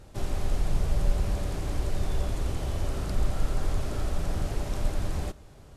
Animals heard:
American Crow